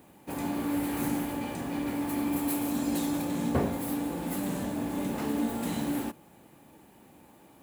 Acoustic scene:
cafe